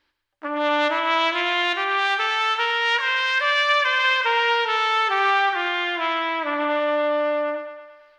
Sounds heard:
trumpet, brass instrument, musical instrument, music